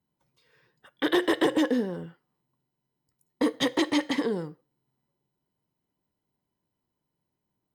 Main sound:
throat clearing